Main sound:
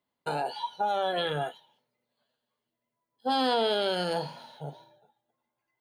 sigh